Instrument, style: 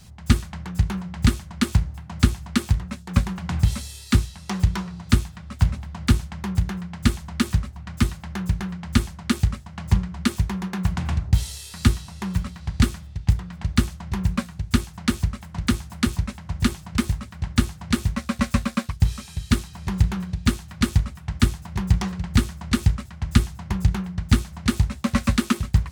drum kit, rock